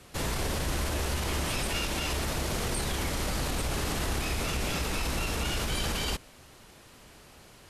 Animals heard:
Bronze-winged Parrot